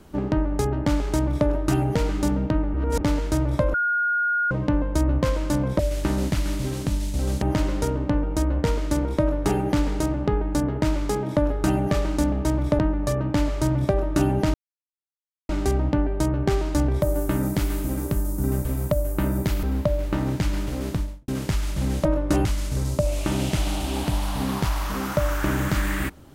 love technohouse & peace.
Synths: Ableton live,Silenth1,Massive,Synth1
rave, peace, loopmusic, synth, dance, electro, beat, sound, ambient, techno, love, bass, effect, sequence, trance, fx, loop, space, house, club, pad, melody, music, electronic, progression, technohouse